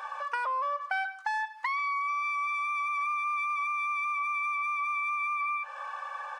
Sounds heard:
wind instrument and woodwind instrument, musical instrument, music